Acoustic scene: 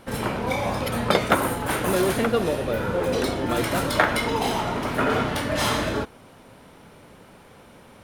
crowded indoor